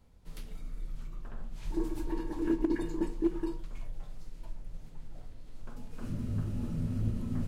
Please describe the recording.
The various sounds of the plumbing in the bathroom of a cruise liner in heavy weather crossing the Bay of Biscay.